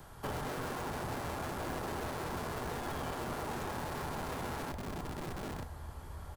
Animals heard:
Blue Jay